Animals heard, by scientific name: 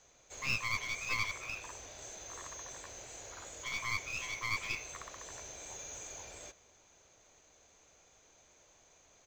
Boana albomarginata, Phyllomedusa distincta